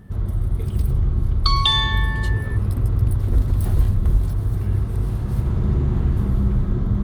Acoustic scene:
car